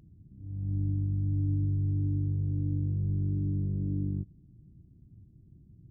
ibrkr01 drone
Part 3 of 5. 90-bpm low frequency drone.
This piece is meant to underscore 3 repetitions of the ibrkr01_arp loop sequence.
Created with Wollo drone VSTi inside SLStudio 11.04.
90-bpm, Ambient, Drone, Synth